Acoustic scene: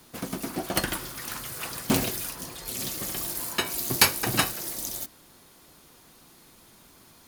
kitchen